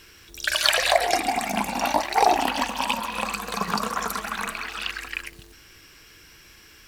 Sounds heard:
fill (with liquid), liquid